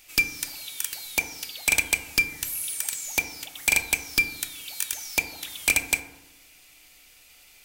Aerobic Loop -15
A four bar four on the floor electronic drumloop at 120 BPM created with the Aerobic ensemble within Reaktor 5 from Native Instruments. A bit more experimental but very electro. Normalised and mastered using several plugins within Cubase SX.